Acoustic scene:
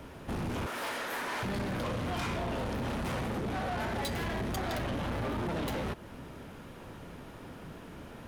crowded indoor